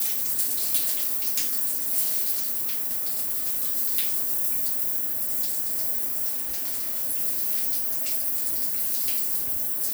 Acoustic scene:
restroom